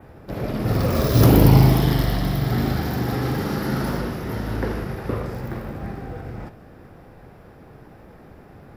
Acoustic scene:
residential area